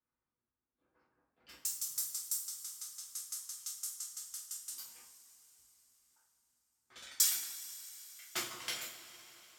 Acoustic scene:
kitchen